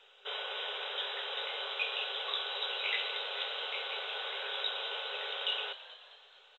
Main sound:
pump